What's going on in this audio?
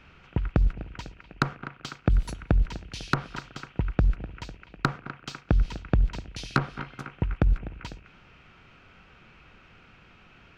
abstract-electrofunkbreakbeats 070bpm-rimshortrdub
this pack contain some electrofunk breakbeats sequenced with various drum machines, further processing in editor, tempo (labeled with the file-name) range from 70 to 178 bpm, (acidized wave files)
abstract, beat, breakbeats, chill, club, distorsion, dj, dontempo, downbeat, drum, drum-machine, electro, experiment, filter, funk, hard, heavy, hiphop, loop, percussion, phat, processed, producer, programmed, reverb, rhytyhm, slow, soundesign